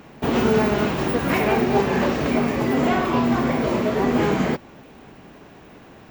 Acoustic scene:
cafe